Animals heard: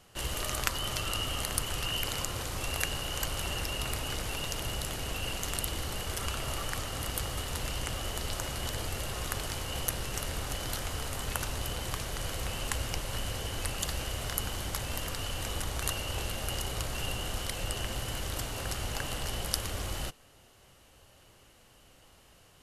Canada Goose